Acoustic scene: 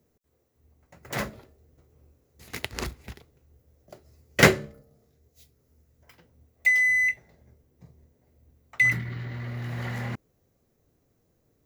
kitchen